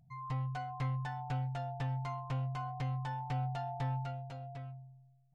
an cartoonist sound of a clock.made in ableton